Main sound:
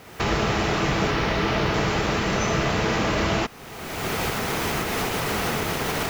fan